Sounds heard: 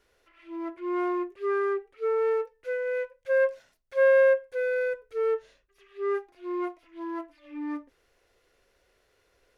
wind instrument and woodwind instrument, musical instrument, music